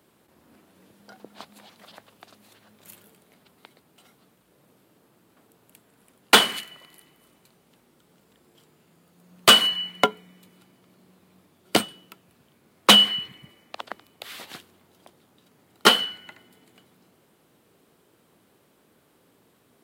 Bat Bludgeoning
Foley sound effect of aluminum bat used to bludgeon a victim. Produced by a wooden bat struck against a metal post covered in foam, with some chicken bones for texture.
baseball-bat, Bat, crunching